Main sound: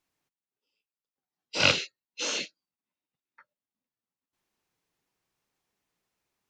sniff